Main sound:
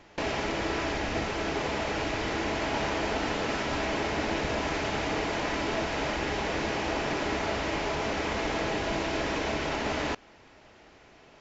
fan